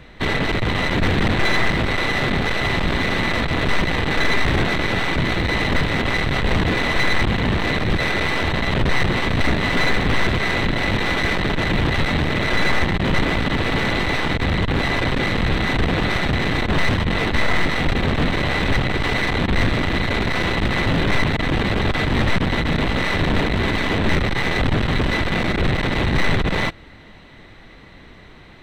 The sound of a small pond along with other sounds located in Gibraltar's Alameda Botanic Gardens.